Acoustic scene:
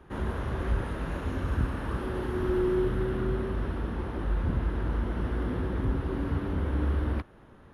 street